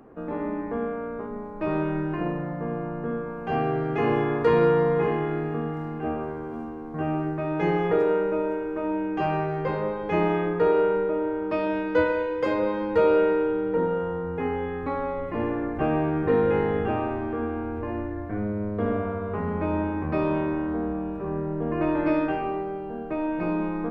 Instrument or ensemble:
solo piano